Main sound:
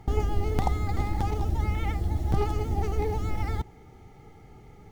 mosquito